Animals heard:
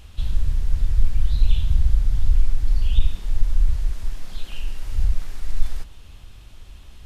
Red-eyed Vireo